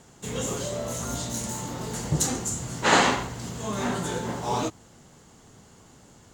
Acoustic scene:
cafe